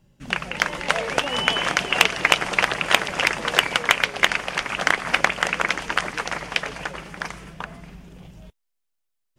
Recorded onto a minidisc at a protest to save Anvil hill in Australia from more mining endevours. The sound is of people clapping in response to a hippie making a speech.
appluading, clap, english, field, group, rally, raw